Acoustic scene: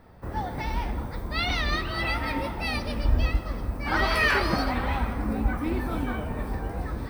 park